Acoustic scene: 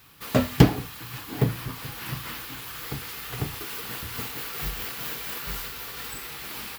kitchen